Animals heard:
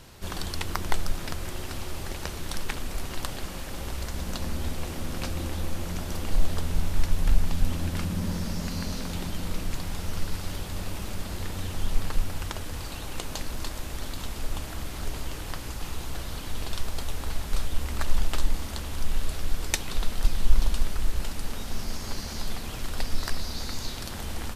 Chestnut-sided Warbler